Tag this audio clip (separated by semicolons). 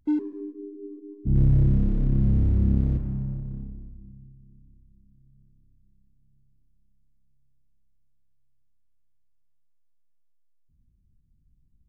electronic; horn; invasion; pacific-rim; reaper; sci-fi; tripod